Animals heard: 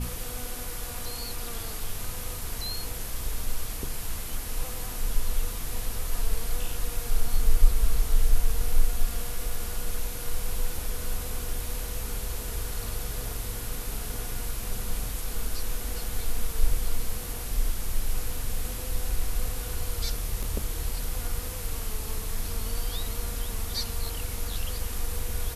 Eurasian Skylark, Hawaii Amakihi, Warbling White-eye